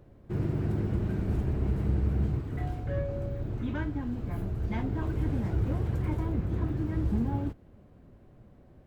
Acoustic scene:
bus